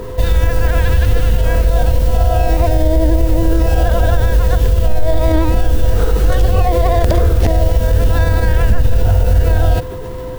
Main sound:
mosquito